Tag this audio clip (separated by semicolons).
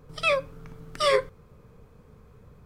shout; scream